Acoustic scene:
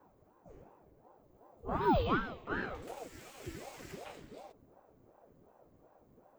elevator